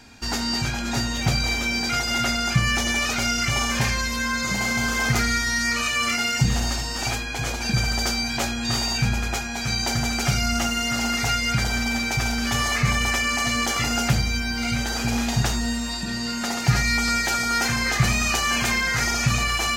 Pipes and drums playing outside a church after a funeral. No editing whatsoever. You can hear a few voices talking here and there and a little wind noise at one point, but overall it came out nice considering I recorded this on MY PHONE.
funeral, field, Bagpipes, recording